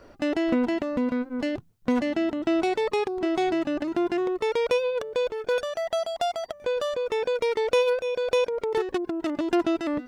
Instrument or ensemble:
acoustic guitar